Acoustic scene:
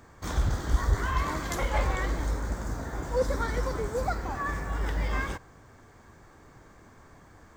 park